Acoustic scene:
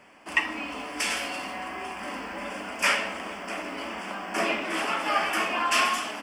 cafe